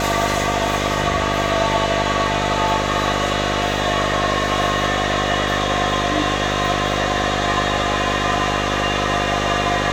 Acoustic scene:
restroom